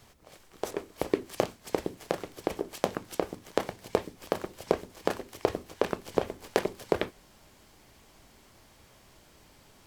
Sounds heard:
run